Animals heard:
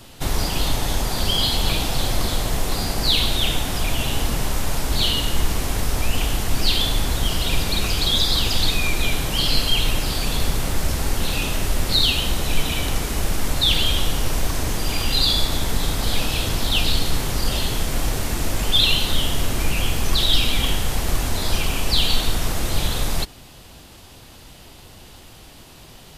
Blue-headed Vireo, Ovenbird